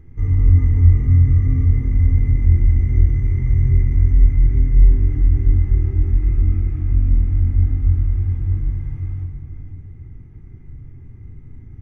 Atmospheric sound for any horror movie or soundtrack.